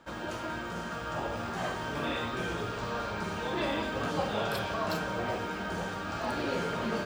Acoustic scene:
cafe